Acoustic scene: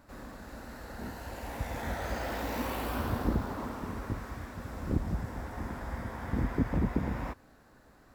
street